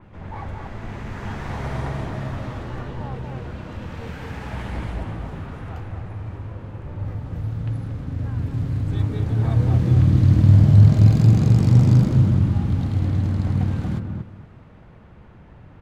Road Traffic in Rome
Zoom h4n stereo recording of a moderately peaceful central square in Rome, Italy on a sunday morning. Good capture of a motorcycle passing by as well as voices and cars.
Traffic, Rome, Street, Italy, Field-recording, Passing, Road, Voices, Motorcycle, City